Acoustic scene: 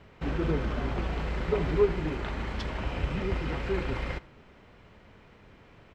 street